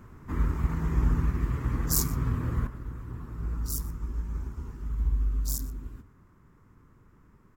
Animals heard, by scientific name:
Chorthippus brunneus